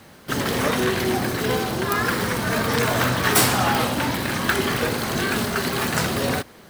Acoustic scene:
crowded indoor